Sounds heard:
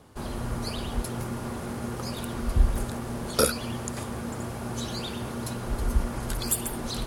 burping and eructation